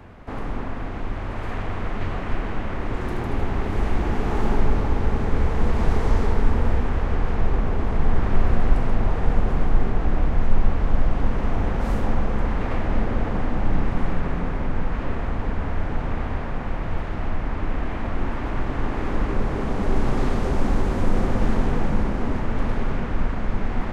A recording made underneath a very busy highway overpass.